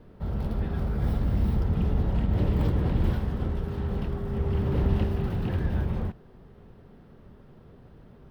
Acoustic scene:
bus